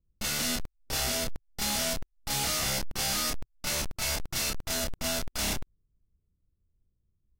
either DVS Digital guitar VSTi paired with a buncha VST's or the SLaYer VSTi.